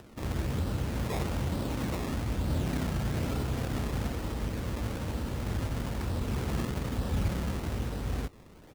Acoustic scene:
street